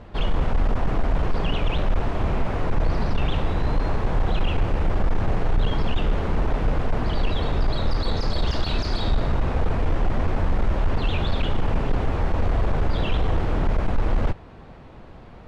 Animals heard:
Eastern Wood pewee, Ovenbird, Red-eyed Vireo